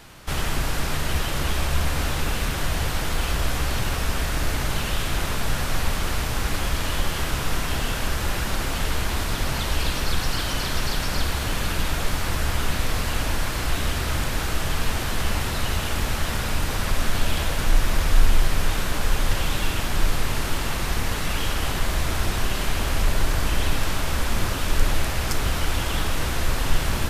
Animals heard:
Ovenbird, Red-eyed Vireo